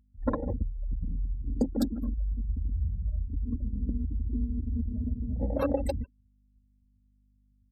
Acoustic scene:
car